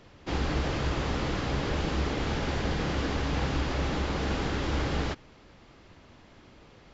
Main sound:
fan